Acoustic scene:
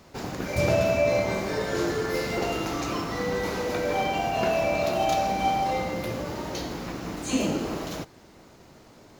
subway station